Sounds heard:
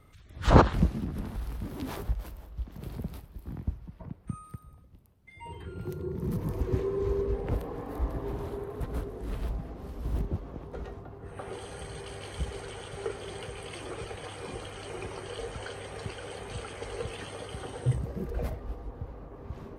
footsteps, microwave, running water